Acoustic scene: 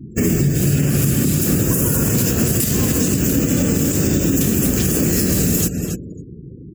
crowded indoor